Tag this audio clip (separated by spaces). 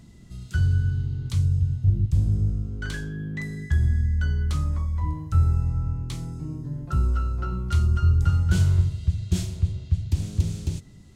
game videogamemusic Jazz jazzy music